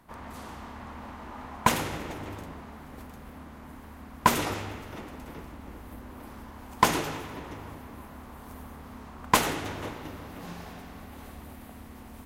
SonicPostcard WB Fatma
Here's the SonicPostcard from Fatma, all sounds recorded and composition made by Celine from Wispelbergschool Ghent Fatma